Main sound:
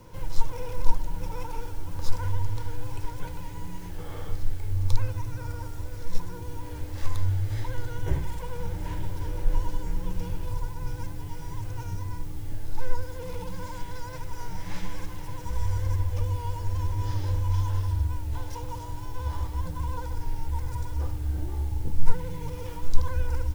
mosquito